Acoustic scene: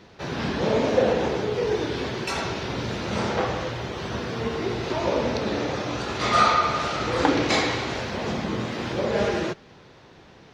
restaurant